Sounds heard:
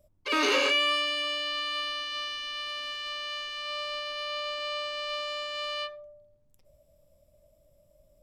bowed string instrument, musical instrument, music